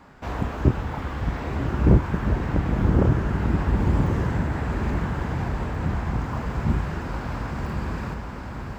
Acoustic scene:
street